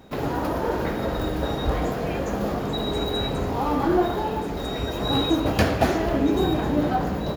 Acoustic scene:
subway station